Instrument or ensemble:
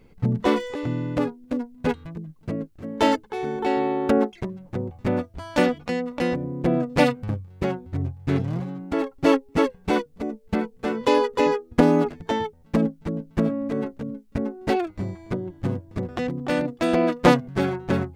acoustic guitar